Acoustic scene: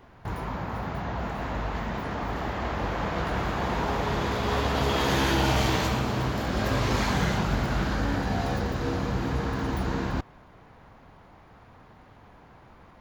street